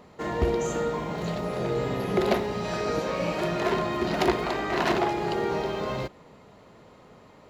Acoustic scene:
cafe